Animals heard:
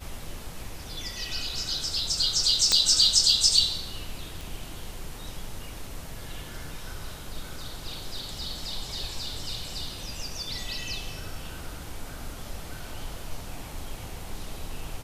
American Crow, Blackburnian Warbler, Blue-headed Vireo, Chestnut-sided Warbler, Ovenbird, Wood Thrush